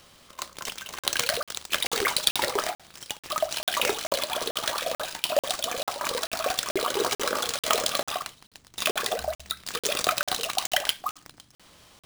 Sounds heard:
drip, trickle and dribble, bathtub (filling or washing), liquid, pour, domestic sounds and home sounds